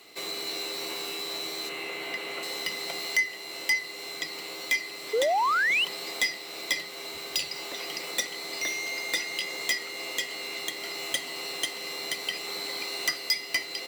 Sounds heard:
cutlery dishes, phone ringing, vacuum cleaner